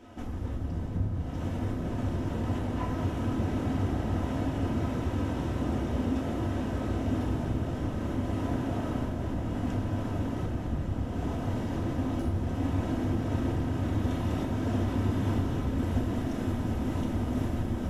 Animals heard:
Canada Goose